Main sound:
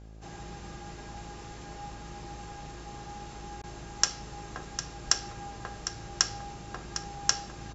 valve